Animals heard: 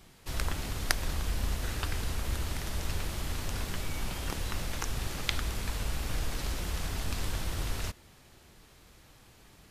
Hermit Thrush